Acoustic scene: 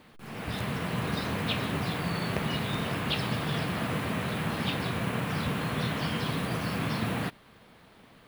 park